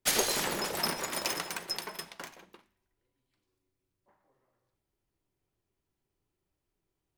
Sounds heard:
shatter, glass